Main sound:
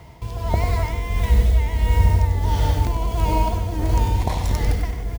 mosquito